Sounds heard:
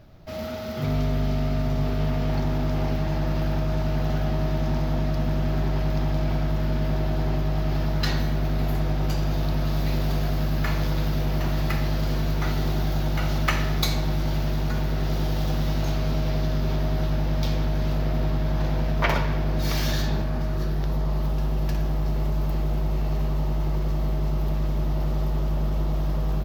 cutlery dishes, microwave